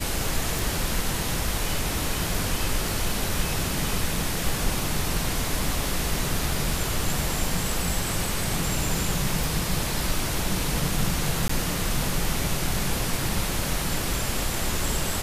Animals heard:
Golden-crowned Kinglet, Red-breasted Nuthatch